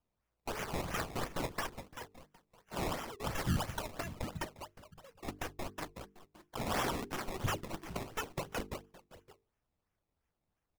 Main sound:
laughter